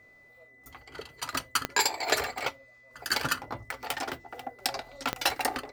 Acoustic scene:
kitchen